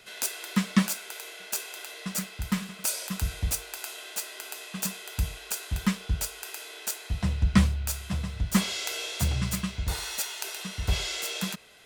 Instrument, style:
drum kit, jazz